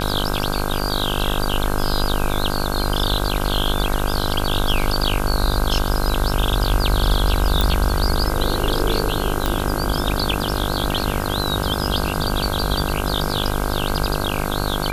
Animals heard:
Eurasian Skylark, Hawaii Amakihi